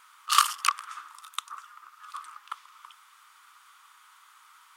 Cruch Filling
this is cruch as filling more records.
crunch, leaf, cruch, bite